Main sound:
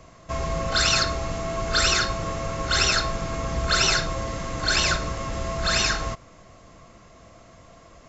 slide rail